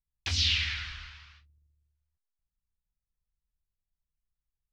Created by layering synths on Logic Pro X.